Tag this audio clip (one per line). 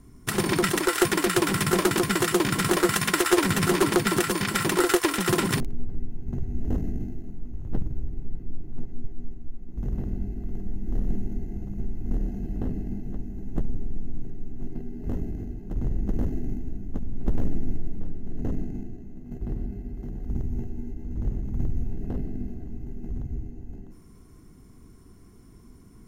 synth
synthetic
digital
sliced
synthesis
synthesizer